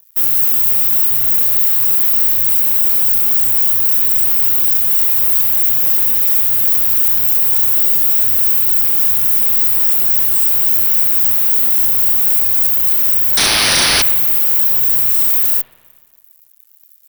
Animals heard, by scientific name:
Platycleis albopunctata